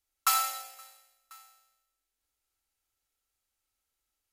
Delayed melodic mallet highpassed 115 bpm E5
This sample is part of the "K5005 multisample 03 Delayed melodic mallet highpassed 115 bpm"
sample pack. It is a multisample to import into your favorite sampler.
It is a short electronic sound with some delay on it at 115 bpm.
The sound is a little overdriven and consists mainly of higher
frequencies. In the sample pack there are 16 samples evenly spread
across 5 octaves (C1 till C6). The note in the sample name (C, E or G#)
does indicate the pitch of the sound. The sound was created with the
K5005 ensemble from the user library of Reaktor. After that normalizing and fades were applied within Cubase SX.
reaktor, multisample, mallet, electronic, delayed